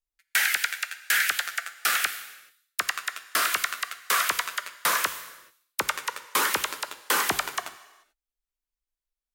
20140914 attackloop 160BPM 4 4 loop1.4
This is a loop created with the Waldorf Attack VST Drum Synth and it is a part of the 20140914_attackloop_160BPM_4/4_loop_pack. The loop was created using Cubase 7.5. Each loop is a different variation with various effects applied: Step filters, Guitar Rig 5, AmpSimulator and PSP 6.8 MultiDelay. Mastering was dons using iZotome Ozone 5. Everything is at 160 bpm and measure 4/4. Enjoy!
electro, electronic, hard, loop, rhythmic